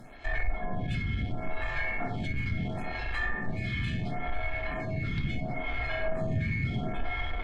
Nautical Wind Chimes in Sault Ste. Marie, Ontario, Canada
Nautical Wind Chime sculpture located on the St. Mary's River boardwalk in Sault Ste. Marie, Ontario, Canada.
You can download a pack of free stock footage taken during the time of this recording here:
amateur, art-installation, bells, boardwalk, canada, cars, chimes, field-recording, high-quality, historical, nature, nautical, noise, river, sculpture, urban, water, wind-noise, zoom, zoom-h4